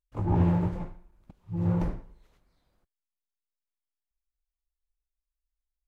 chair moving
sliding or moving of a chair.
chair, moving, OWI, sliding, squeaky